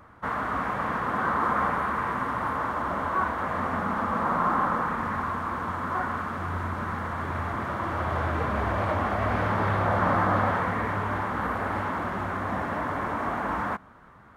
Roadside Parking Lot 1
Cars can be heard driving by, along with a faint humming with from some machinery and a small amount of wind. There is also some faint talking, laughing and coughs from a group in one of the apartment buildings, which can add to the effect. There are two instances when cars drive into the parking lot (about at 3:20 and 3:40), and shortly afterward a person walks by the mic. Recorded with the microphone of a Nikon Coolpix camera.